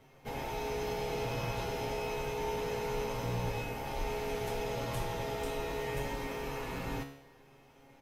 Stripped Gears in VAV Box
The beautiful sounds of office life.
This is the sound of "stripped gears in a VAV box," as described by building management. Something in our supply room ceiling related to the HVAC system, apparently. Serves a dual-purpose as a psychological experiment on the human tolerances for audio distress.
Before identification, it was variously imagined to be: a giant pencil sharpener, close to our location but in another dimension; or the ghosts of a bunch of street mobsters still having their last shootout.